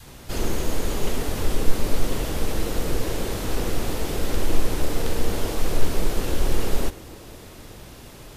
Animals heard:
Winter Wren